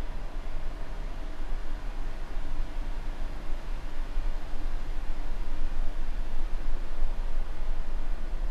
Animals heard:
White-crowned Sparrow